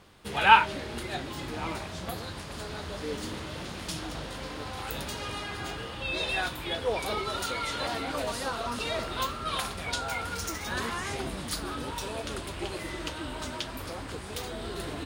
tracking a soliloquize guy in Shanghai Streets
D50 with Panasonic wm-61 binaual mics